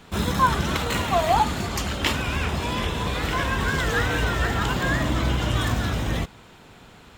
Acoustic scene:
park